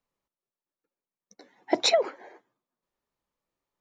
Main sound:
sneeze